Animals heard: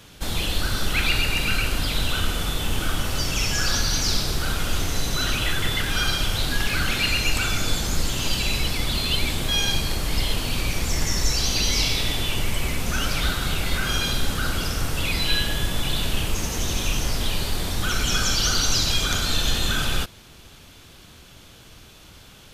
American Crow, American Robin, Black-and-white Warbler, Black-capped Chickadee, Blue Jay, Chestnut-sided Warbler, Eastern Wood pewee, Red-eyed Vireo, Rose-breasted Grosbeak